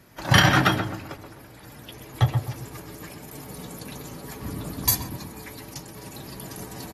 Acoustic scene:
kitchen